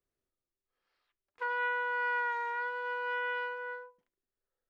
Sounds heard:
trumpet, brass instrument, musical instrument, music